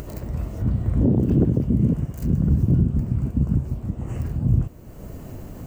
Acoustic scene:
residential area